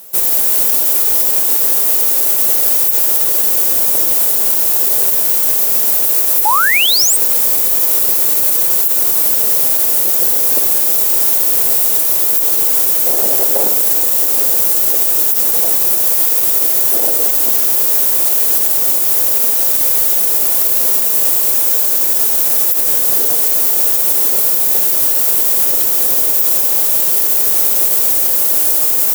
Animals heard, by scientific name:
Poecilimon affinis